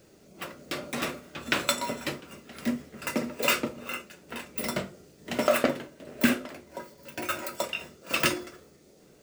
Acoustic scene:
kitchen